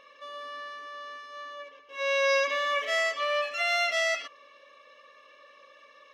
Another sad violin lick